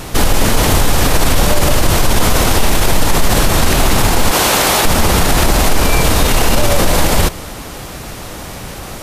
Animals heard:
Hermit Thrush